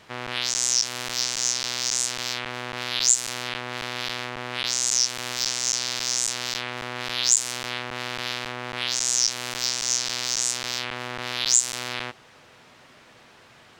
Glitched Oscillations 2. - electric circuit
electricity, oscillation, digital, feedback, glitch, modular, circuit, electronic